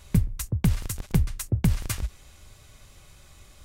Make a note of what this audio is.
120 bpm loop